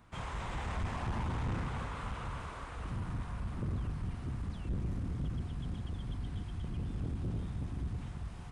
southcarolina exit102santee windy
Windy recording of me getting gas next to Santee Resort Inn recorded with DS-40 and edited in Wavosaur.